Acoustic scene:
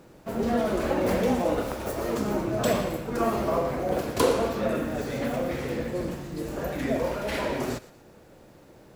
crowded indoor